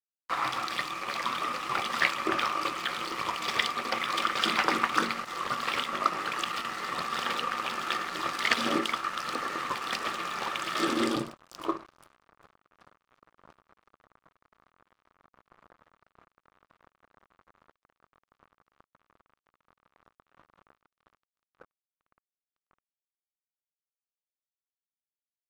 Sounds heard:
running water, toilet flushing